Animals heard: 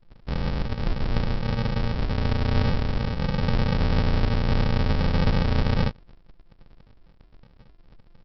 Chestnut-capped Brushfinch